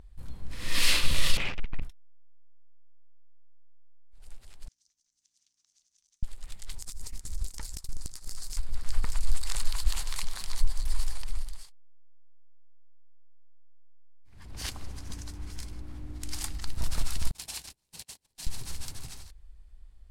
13 sand in a bucket
CZ, Czech, Panska, Pansk